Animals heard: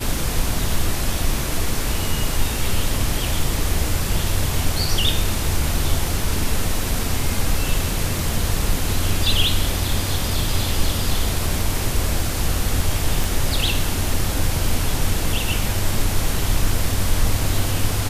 Ovenbird, Red-eyed Vireo